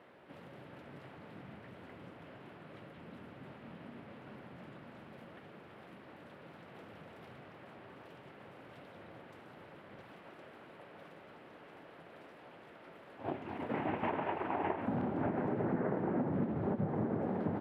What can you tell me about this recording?
Thunderstorm is passing by
A summer thunderstorm. You hear heavy rain. First roll of thunder at minute 0'08'', thunder at minute 0'45'', a loud clap of thunder at minute 1'30''. After that the rain subsides. Recorded with Zoom H2n in July 2022, Switzerland, Grison.
rain, field-recording, weather, thunderstorm, nature